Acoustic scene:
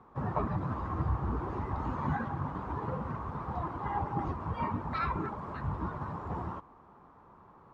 residential area